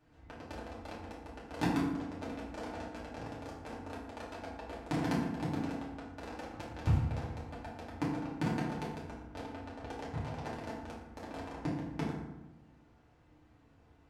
Bonfire Night Fireworks at Abbey Park, Leicester 05.11.11
Recording of the fantastic fireworks display put on by Leicester City Council on bonfire night.
soundscape, filed-recording, soundmap, leicester, fireworks